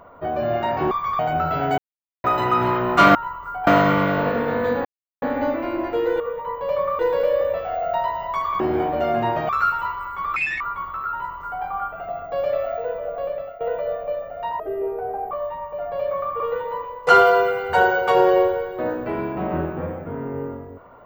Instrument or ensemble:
solo piano